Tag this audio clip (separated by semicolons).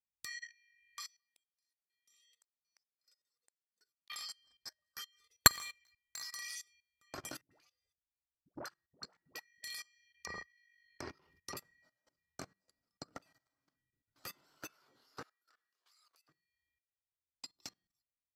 sfx; sound; foley; glass; indoor; wine; sounddesign